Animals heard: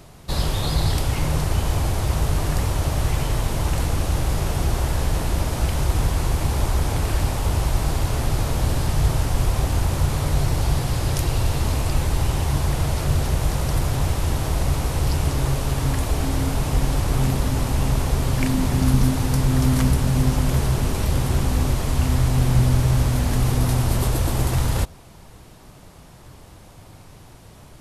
Common Yellowthroat